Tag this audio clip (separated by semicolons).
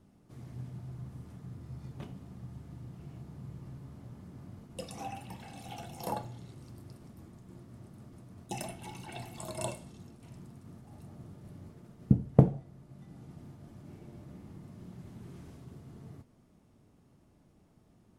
foley; glasses; mono; pour; pouring